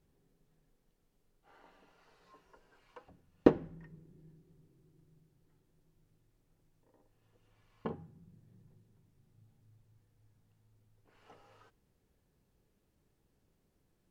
Baldwin Upright Piano Lid open and close